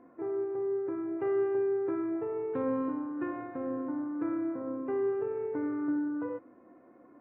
ableton piano sampler